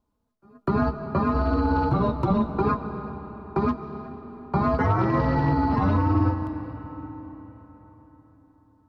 No Glue-Included
bouncy, space